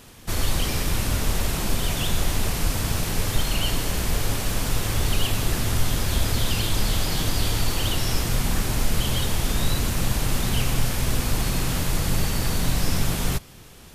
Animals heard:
Black-throated Green Warbler, Eastern Wood pewee, Ovenbird, Red-eyed Vireo